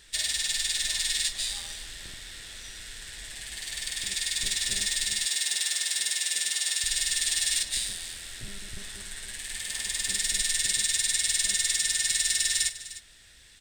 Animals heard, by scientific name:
Psaltoda harrisii